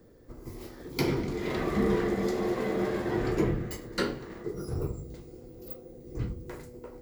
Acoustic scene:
elevator